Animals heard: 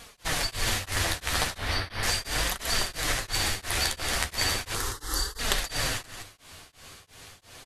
American Robin